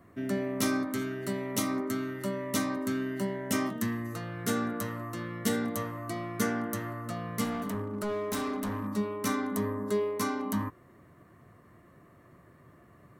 Nylon string guitar loop. This is part B of a 2 part loop.